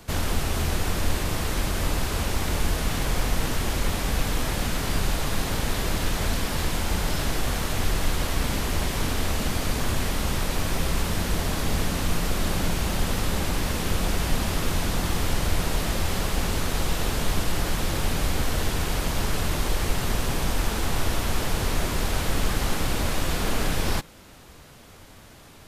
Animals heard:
Hairy Woodpecker